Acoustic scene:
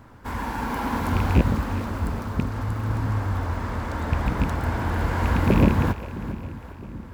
street